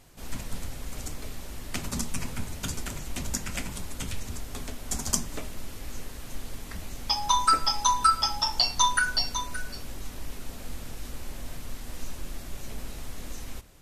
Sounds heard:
keyboard typing, phone ringing